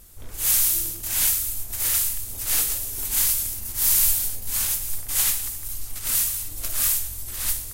sweeping the shavings
Sweeping chips near the machine with a broom.
chips, factory, industrial, machine, machinery, mechanical, shavings, sweeping